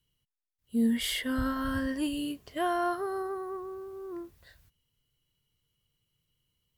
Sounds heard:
female singing, human voice, singing